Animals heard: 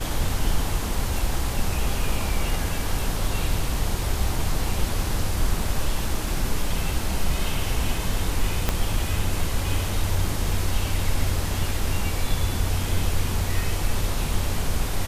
Red-breasted Nuthatch